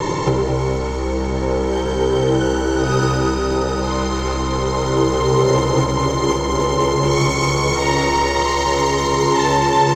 Suspense strings
A suspense style cinematic tune played on keyboard with strings sound.
background, cinematic, dark, drama, film, music, score, sinister, strings, suspense, synth, tense